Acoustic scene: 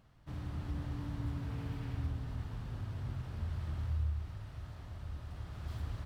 bus